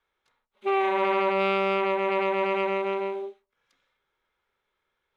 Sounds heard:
wind instrument and woodwind instrument, musical instrument, music